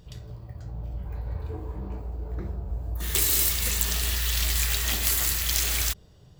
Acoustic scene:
restroom